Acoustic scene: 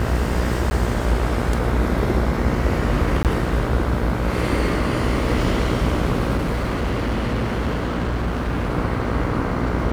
street